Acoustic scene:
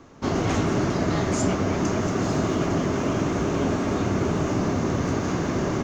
subway